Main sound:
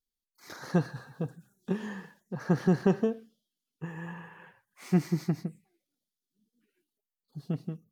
laughter